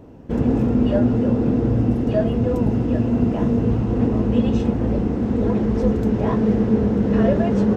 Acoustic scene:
subway